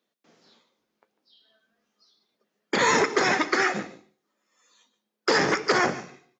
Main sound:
cough